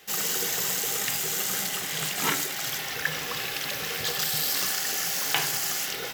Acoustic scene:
restroom